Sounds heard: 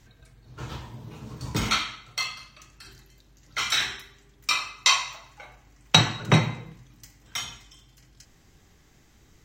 cutlery dishes